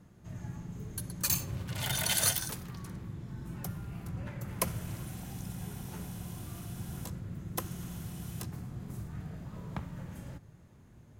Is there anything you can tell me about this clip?
Recording of a self-serve soda fountain. Begins with ice falling into a cup followed by the drink filling up from a carbonated nozzle. Recorded in the East Village Commons dining hall at the University of Georgia using a Roland R-09.
carbonation, soda, ice-machine, ice, drink, soda-fountain